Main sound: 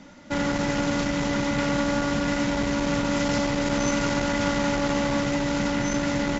fan